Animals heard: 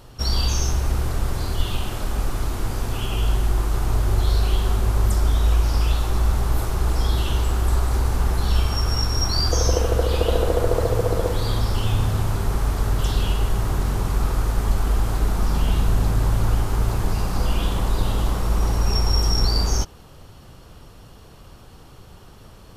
Black-throated Green Warbler, Pileated Woodpecker, Red-eyed Vireo